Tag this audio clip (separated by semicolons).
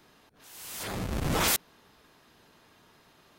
12; drum; drums; engineering; kit; lo-fi; lofi; machine; operator; po; po-12; pocket; sample; teenage